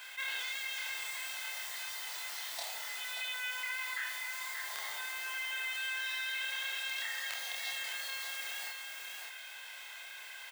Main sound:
mosquito